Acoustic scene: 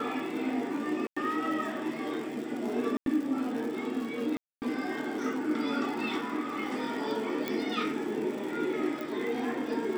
park